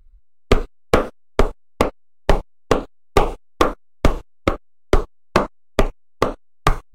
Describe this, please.
Stomping on wood
stomping on longboard on floor